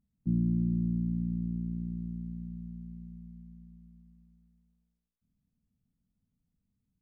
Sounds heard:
bass guitar, guitar, plucked string instrument, musical instrument, music